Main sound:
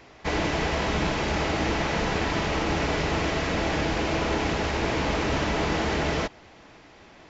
fan